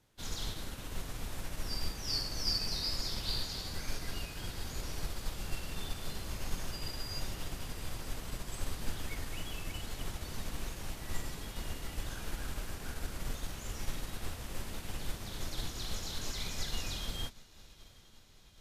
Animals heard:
American Crow, Black-capped Chickadee, Black-throated Green Warbler, Hermit Thrush, Louisiana Waterthrush, Ovenbird, Swainson's Thrush